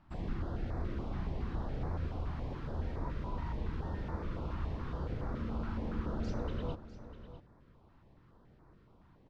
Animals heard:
Hoffmann's Woodpecker